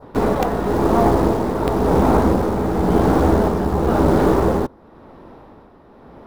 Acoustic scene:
crowded indoor